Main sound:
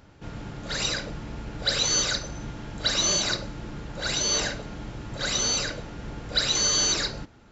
slide rail